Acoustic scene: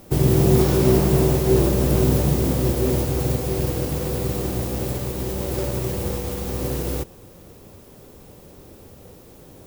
elevator